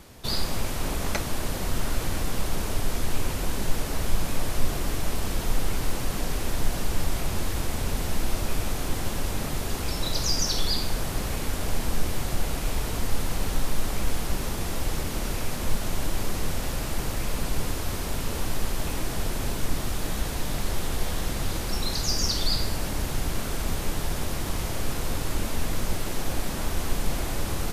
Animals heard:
Canada Warbler